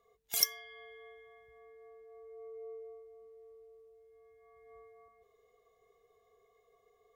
unsheathe sword anime like
unsheathe sword but Anime-like effect
anime, unsheathe, dreamlike, metal, samurai, knife, hit, desenvainar, medieval, impact, sword